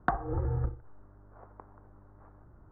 The dungeon drum set. Medieval Breaks
amen, dragon, medievally, idm, dungeons, rough, breaks, breakcore, breakbeat, medieval